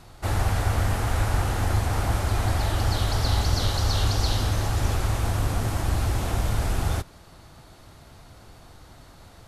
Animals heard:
Ovenbird